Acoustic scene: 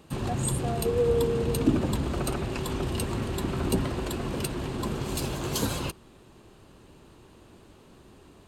car